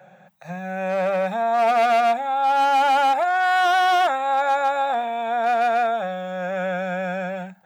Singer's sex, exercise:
male, arpeggios